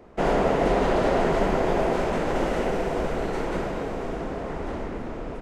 Subway Pass Train
train, city, undergroud, platform, subway, new-york, field-recording, loud, nyc, passing